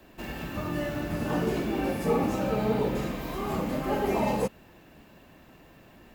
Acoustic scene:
crowded indoor